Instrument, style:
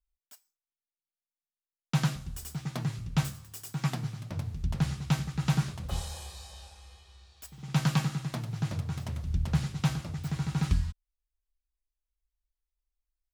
drum kit, hiphop